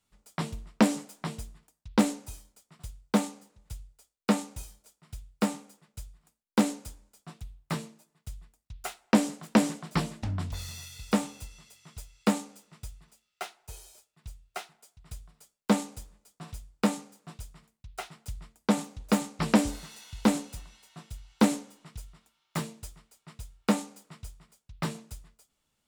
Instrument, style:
drum kit, rock